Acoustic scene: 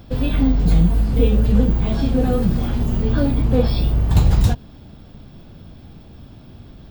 bus